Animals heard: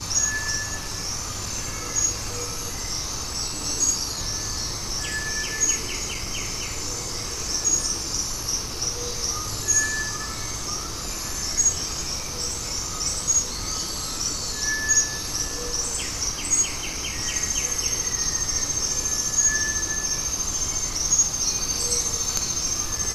Cinereous Tinamou, Gray-fronted Dove, Hauxwell's Thrush, White-winged Becard